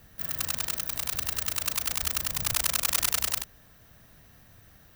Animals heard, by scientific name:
Conocephalus fuscus